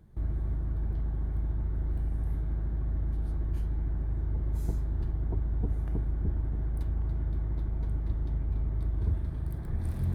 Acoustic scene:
car